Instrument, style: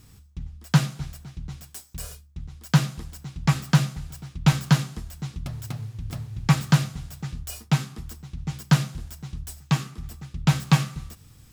drum kit, latin